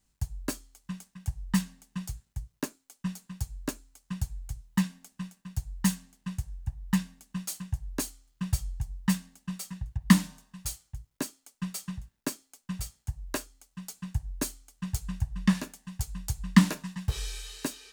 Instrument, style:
drum kit, funk